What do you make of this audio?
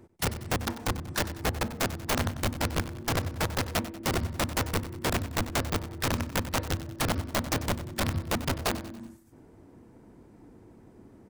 Barril prensado
En algunos pueblos venezolanos en vez de usar la tambora, utilizan este tambor, el cual tiene forma de barril. El cuero es fijado con prensas de metal. De uso en las parrandas venezolanas.Este sonido lo grabamos como parte de una entrevista que le realizamos a Rafael Rondón, director del grupo "El Valle". Se realizó una grabación simple con un celular Sony y luego se editó con Audacity, se ecualizó y normalizó.
"In some Venezuelan towns, instead of using the tambora, they use this tambor, which is shaped like a barrel. The leather is fixed with metal presses. For use in Venezuelan parrandas. We recorded this sound as part of an interview we conducted with Rafael Rondón, director of the group "El Valle".